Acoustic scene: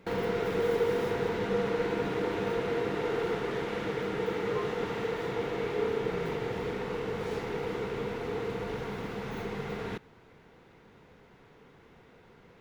subway